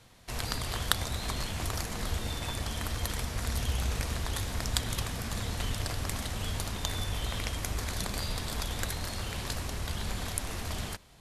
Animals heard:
Black-capped Chickadee, Eastern Wood-Pewee, Red-eyed Vireo